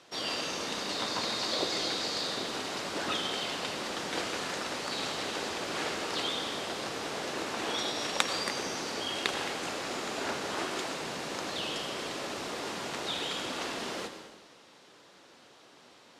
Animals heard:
Black-throated Green Warbler, Ovenbird, Red-eyed Vireo